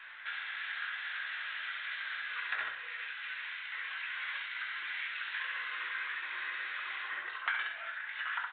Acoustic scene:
kitchen